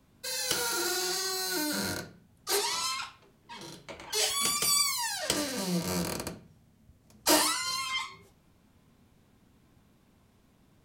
wood door closet cabinet armoir open close creak slow ship hull list
ship, armoir, wood, hull, open, closet, close, cabinet, list